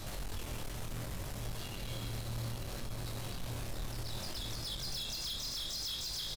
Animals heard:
Black-throated Blue Warbler, Ovenbird, Pine Warbler, Red-eyed Vireo, Wood Thrush